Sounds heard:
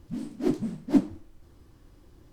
whoosh and swoosh and swish